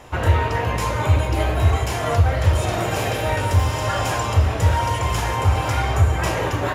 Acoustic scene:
cafe